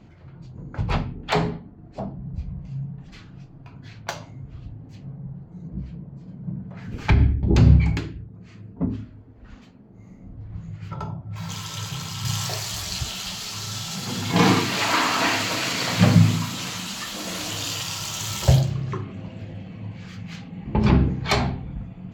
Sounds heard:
door open close, light switch, running water, toilet flushing